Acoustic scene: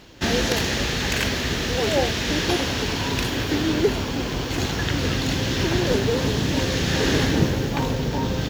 park